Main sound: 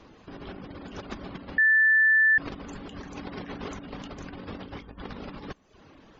pump